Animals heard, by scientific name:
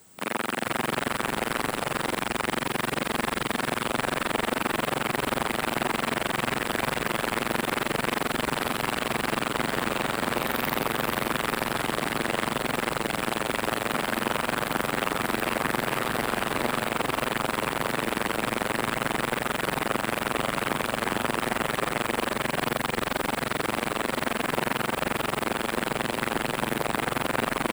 Bicolorana bicolor